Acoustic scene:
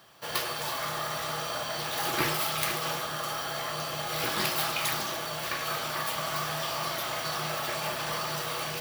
restroom